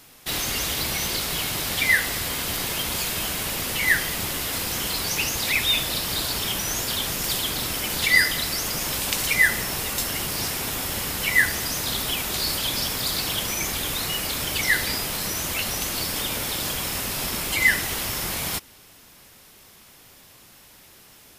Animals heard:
African Black-headed Oriole, Common Bulbul